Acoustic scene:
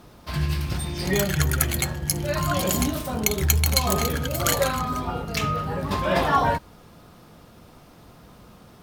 crowded indoor